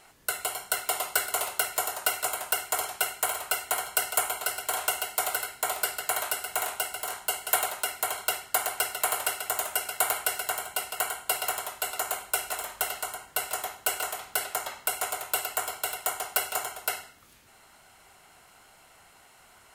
CLICK RHYTHM 01
A set of rhythms created using kitchen implements. They are all unprocessed, and some are more regular than other. I made these as the raw material for a video soundtrack and thought other people might find them useful too.
beats, clicks, improvised, rhythmic